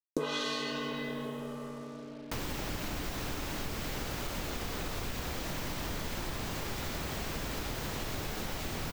A large metal pot held by hand is struck on the bottom, producing a noisy gong-like attack without the pot's deeper resonance in the tail of the sound.(Recorded with a stereo pair of AKG C414 XLII microphones)